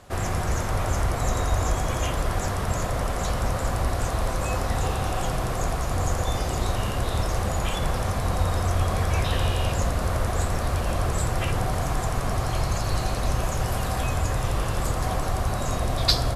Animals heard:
Red-winged Blackbird, Song Sparrow, Yellow Warbler, unidentified bird